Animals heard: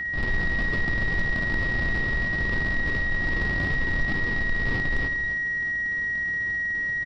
Black-throated Blue Warbler, Hermit Thrush